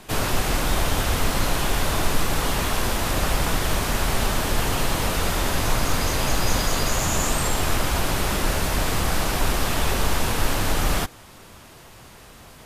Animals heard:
Blackburnian Warbler